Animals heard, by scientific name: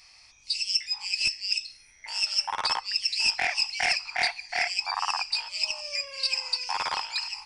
Dendropsophus minutus, Phyllomedusa sauvagii, Physalaemus albonotatus, Pithecopus azureus, Scinax fuscovarius